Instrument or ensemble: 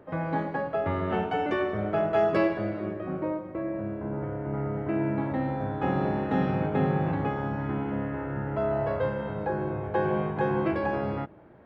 solo piano